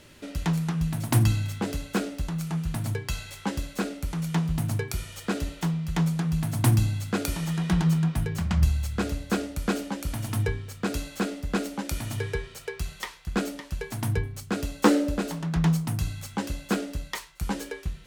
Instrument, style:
drum kit, latin